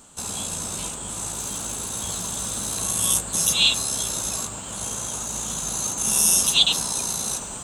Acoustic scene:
park